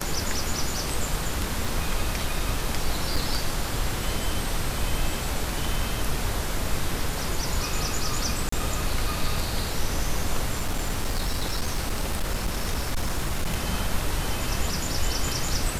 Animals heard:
Blackburnian Warbler, Blue Jay, Golden-crowned Kinglet, Magnolia Warbler, Red-breasted Nuthatch